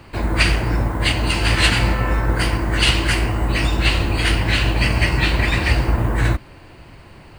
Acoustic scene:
park